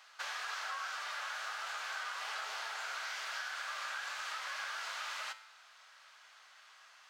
geese copake farmland 2
Rural ambience and increasingly loud Canadian geese (Branta canadensis) near the hamlet of Copake Falls, in rural upstate New York, USA, in October, at dusk. Geese gather and call to one-another in the distance, and their activity comes closer and becomes louder as they fly by directly overhead. Crickets and other nocturnal insects chirp in the nearby vicinity. In the distance, the rapids of a stream and far-off highway traffic. A car approaches in the final seconds of the recording.
High-pass EQ and very moderate compression applied. Recorded with a Sony PCM-D50 with mics in their wide position.
I also have a version of this file that has not been EQ'd or compressed, which preserves more of a low-frequency roar in the background.
(2 of 2)
new-york, evening, farmland, crickets, ambient, rural, canadian-geese, geese, columbia-county, copake, ambience